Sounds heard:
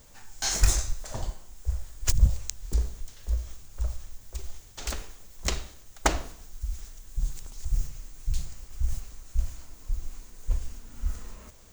footsteps, keyboard typing